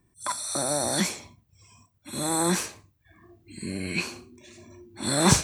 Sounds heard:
breathing, respiratory sounds